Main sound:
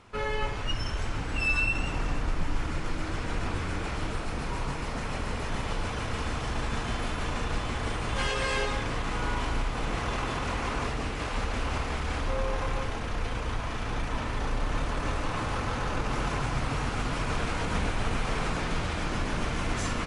truck